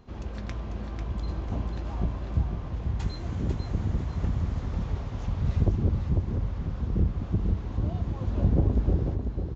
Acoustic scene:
street